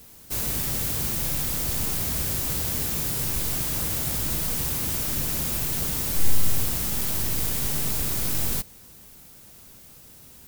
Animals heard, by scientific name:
Poecilimon luschani